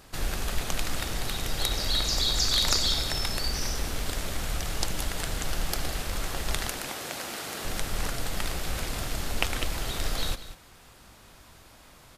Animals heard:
Black-throated Green Warbler, Ovenbird